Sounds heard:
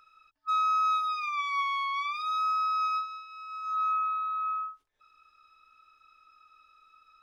wind instrument and woodwind instrument, musical instrument, music